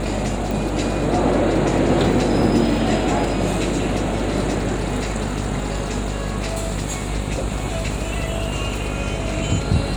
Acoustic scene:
street